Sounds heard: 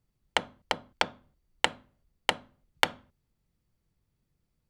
hammer, tools